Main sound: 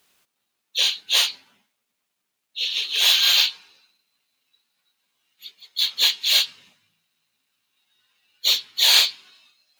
sniff